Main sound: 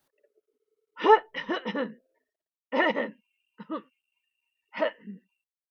throat clearing